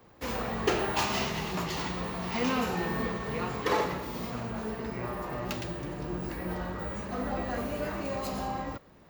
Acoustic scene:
cafe